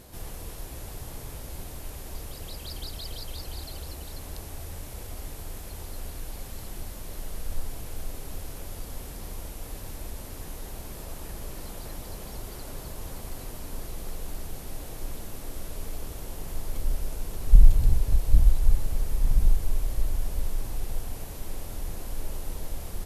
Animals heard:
Hawaii Amakihi